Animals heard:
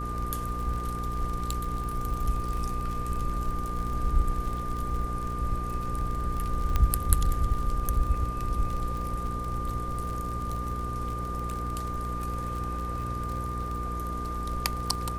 Tufted Titmouse